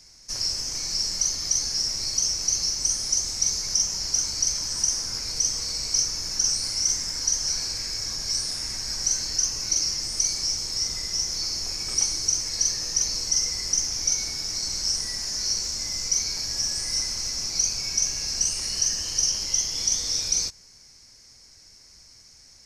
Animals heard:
Buff-throated Woodcreeper, Dusky-capped Greenlet, Dusky-throated Antshrike, Hauxwell's Thrush, Long-billed Woodcreeper, Plain-winged Antshrike, Thrush-like Wren